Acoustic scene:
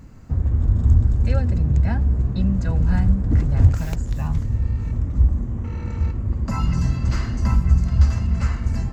car